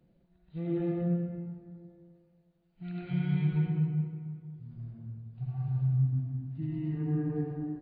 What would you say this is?
scary sound
Sinister monster sound with large room reverb. Created by making silly noises and slowing them down.
monster, boop, room, creepy, scary, spooky, ghost, sinister, tunnel, horror, haunted